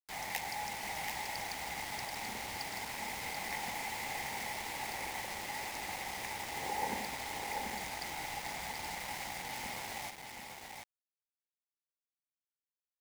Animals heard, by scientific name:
Gryllus bimaculatus